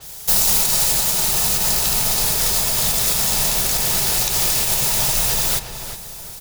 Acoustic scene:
restaurant